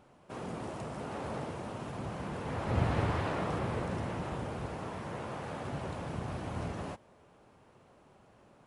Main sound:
wind